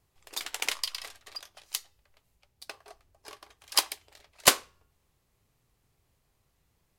Nerf Sledgefire reload
A Nerf Sledgefire being reloaded. This includes the barrel breaking open, the empty clip bouncing in place, the new clip being inserted, and the action being closed back up.
The recording clipped a little bit at the end, but it's barely noticeable, and the higher gain makes it a lot nicer overall.
reload, nerf, gun, blaster